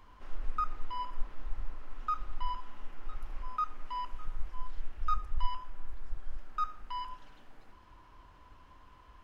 pedestrian crossing signal in miyoshi city, tokushima, japan